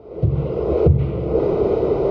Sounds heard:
footsteps